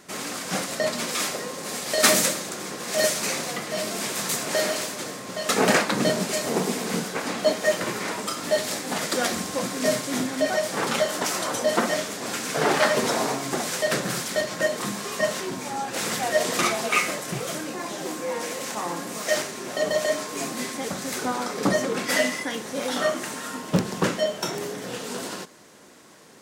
Beeps barcode reader 1
Beeps from several barcode readers in a supermarket which create a delay audio effect. Voices with Milton Keynes UK accents. Sound recorded in Milton Keynes (UK) with the Mini Capsule Microphone attached to an iPhone.
ambience, barcodes, beeps, field-recording, supermarket